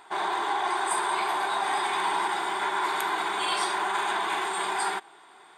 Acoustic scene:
subway